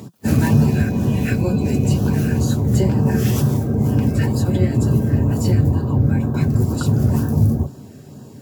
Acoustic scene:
car